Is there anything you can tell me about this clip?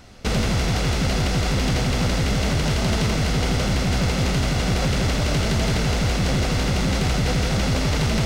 death metal loop
deathmetal loop made with fruityloopsLOL
blackmetal, death, deathmetal, metal